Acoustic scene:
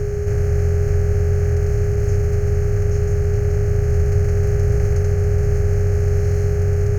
car